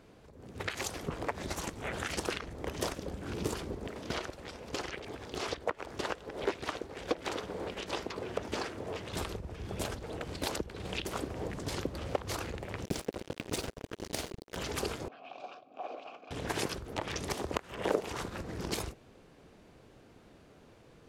Footsteps Walking Boot Mud and Twigs
A selection of short walking boot sounds. Recorded with a Sennheiser MKH416 Shotgun microphone.
cracking, foley, footsteps, mud, outdoors, sfx, squelch, twigs, walkingboots